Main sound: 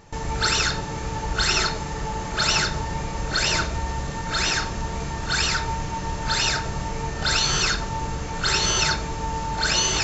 slide rail